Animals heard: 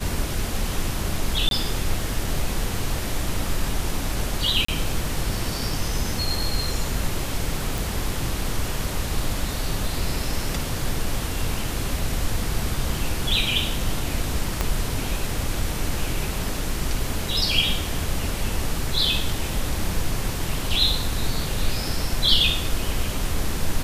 Black-throated Blue Warbler, Black-throated Green Warbler, Red-eyed Vireo